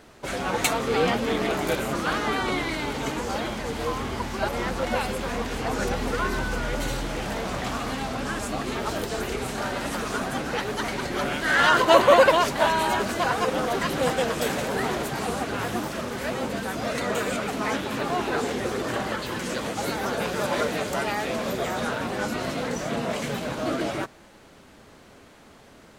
outdoor community festival crowd ext medium active walla after meal time in crowd close german and english voices and activity
medium, festival, ext, walla, crowd, community, outdoor